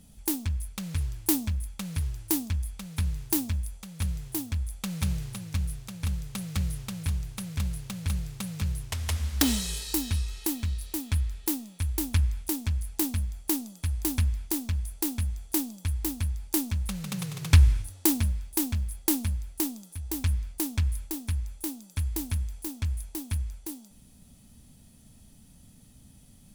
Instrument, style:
drum kit, latin